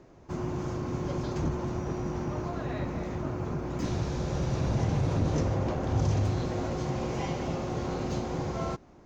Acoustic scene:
subway